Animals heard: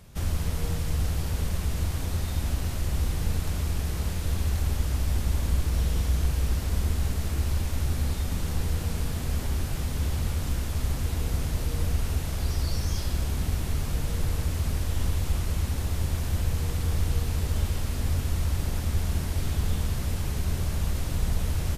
Magnolia Warbler